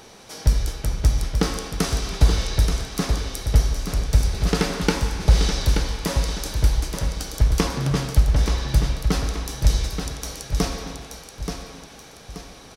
Nice Drums
Just another test recording of my drumset.